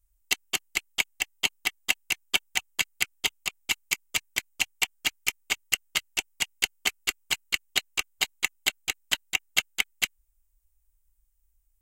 Ticking Timer 35 Sec
Ticking Timer
If you enjoyed the sound, please STAR, COMMENT, SPREAD THE WORD!🗣 It really helps!
bomb, tock, explosive-paste, timer, movie, film, tick, game, ticks, time, ticking, explosive, tick-tock, paste